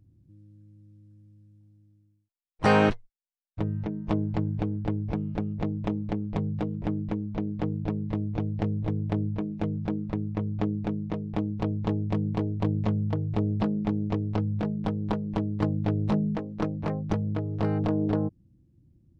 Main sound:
guitar